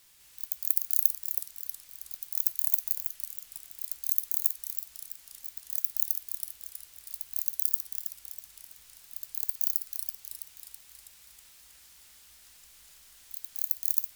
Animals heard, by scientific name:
Barbitistes yersini